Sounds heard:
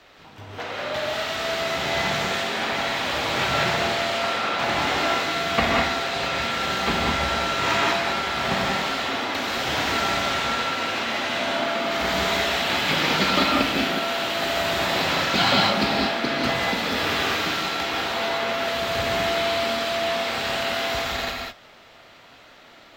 vacuum cleaner